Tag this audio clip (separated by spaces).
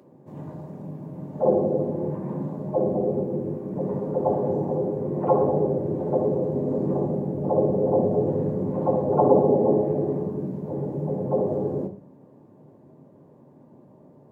Golden-Gate-Bridge wikiGong contact-mic Schertler field-recording Marin-County DYN-E-SET San-Francisco steel